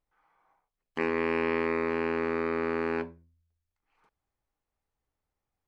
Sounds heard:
wind instrument and woodwind instrument, musical instrument, music